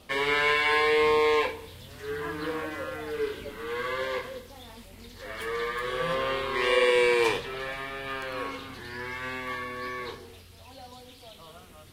Cow Moos Taiwan Farm 171206
This is recorded inside a milking barn in Hualian, Taiwan, using a ZOOM H2N. The milking hours were not up, so the cows were very excited seeing us entering.
cows-excited, Farm, milking-barn, Taiwan, ZOOM-H2N